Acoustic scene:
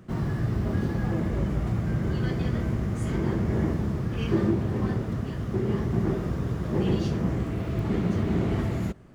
subway